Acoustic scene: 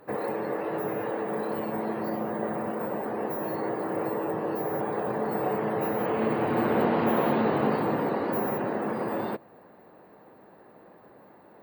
bus